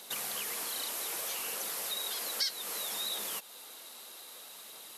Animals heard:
Eurasian Skylark, Hawaii Amakihi